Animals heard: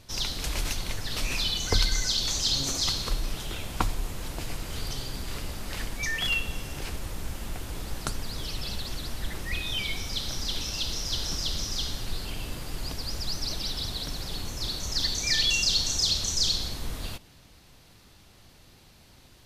Chestnut-sided Warbler, Ovenbird, Red-eyed Vireo, Wood Thrush